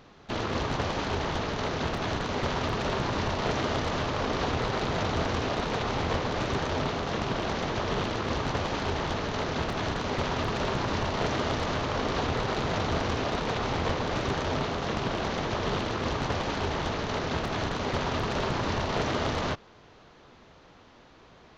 Remix: Robust rain. It's ready to put in your MP3 player on repeat, for blocking out noise and helping you sleep. I started with sample 28026, Heavy Rain, nicely recorded by Percy Duke and added my own edits for this application.